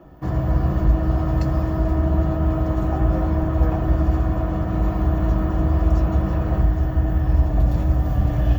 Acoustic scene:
bus